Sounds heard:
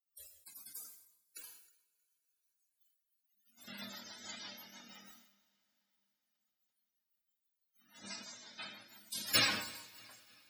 keyboard typing, wardrobe drawer open close